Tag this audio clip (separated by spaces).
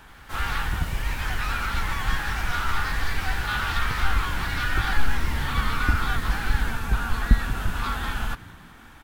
ambient birds countryside field-recording geese goose meadow nature